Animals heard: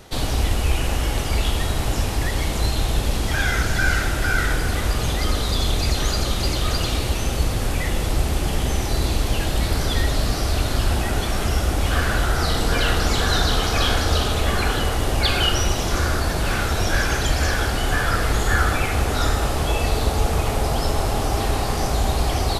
American Crow, Gray Catbird, Ovenbird